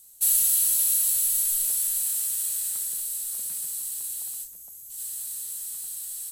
Sound of a pressure drop. Sound recorded with a ZOOM H4N Pro.
Son d’une baisse de pression. Son enregistré avec un ZOOM H4N Pro.